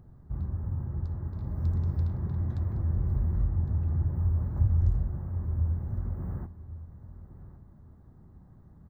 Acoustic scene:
car